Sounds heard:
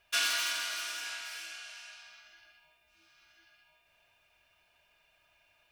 hi-hat, cymbal, percussion, musical instrument, music